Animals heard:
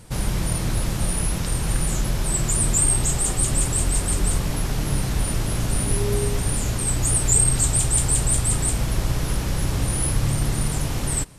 Bananaquit